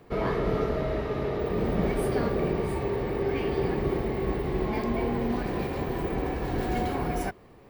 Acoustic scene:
subway